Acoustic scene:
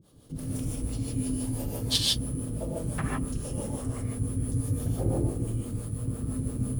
elevator